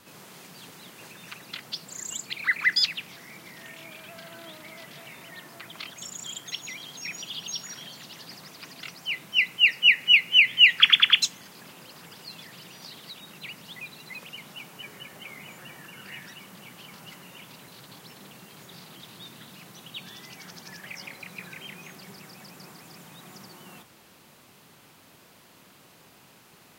Nightingale song, and some bees buzzing around. At times noise from my cloths can also be heard (sorry, I need a longer mic cable). Gear: Sennheiser ME66+MKH30 into Shure FP24, recorded in an Edirol R09 and decoded to M/S stereo with Voxengo free VST plugin.
birds, buzzing, nightingale, field-recording, ambiance, nature, spring, south-spain